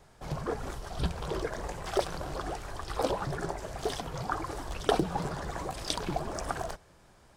Kayaking in calm weather
Paddling on the bay on a very still, quiet day.
Always fun to hear where my recordings end up :)